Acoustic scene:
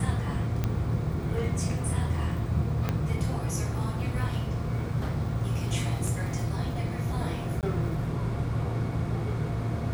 subway